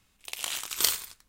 Coins sliding around in a plastic tub.
Coins, Jangle, Money